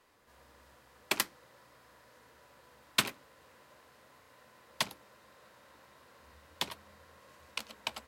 Me typing at my natural speed (quite fast I think) on my Macintosh USB keyboard. Has softer clicks than most large keyboards.
Recorded with a GL-2 internal microphone.
household, clicking, clacking, type, clack, tap, computer, click, keyboard, typing